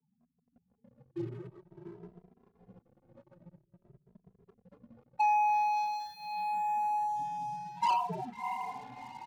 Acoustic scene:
elevator